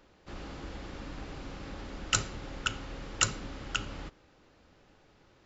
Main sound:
valve